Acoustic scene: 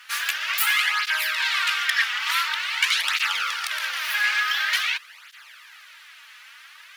park